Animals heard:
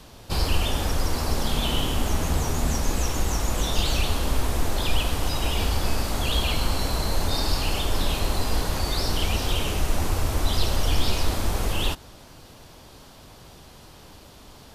Black-and-white Warbler, Chestnut-sided Warbler, Red-eyed Vireo, Winter Wren